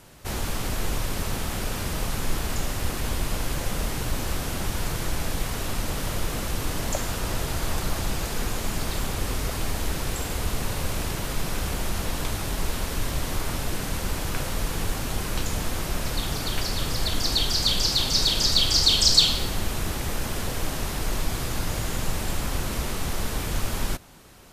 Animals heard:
Blackburnian Warbler, Ovenbird